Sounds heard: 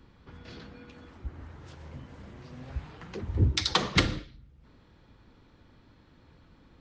bell ringing, door open close